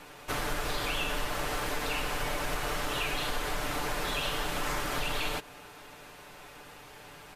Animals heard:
Red-eyed Vireo